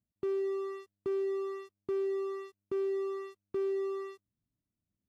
School Bell Tone 2
Electronic school bell tone. Ripped from my school alarm system.